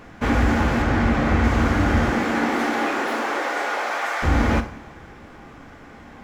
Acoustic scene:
subway station